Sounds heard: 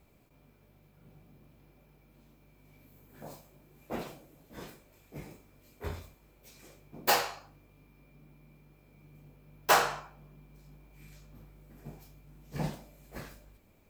footsteps, light switch